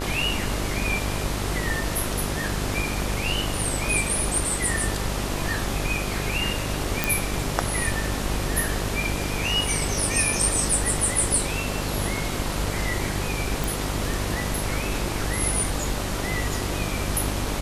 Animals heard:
Chestnut-capped Brushfinch, Yellow-backed Oriole